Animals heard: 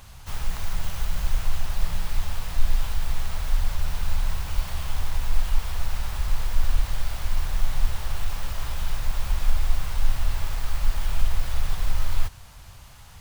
Black-and-white Warbler